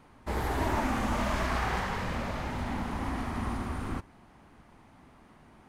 dual-carriageway
Cars and vans passing in both directions on a dual carriageway
Recorded with Tascam DR05
engine, road, field-recording, vehicle, street, driving, van, car, passing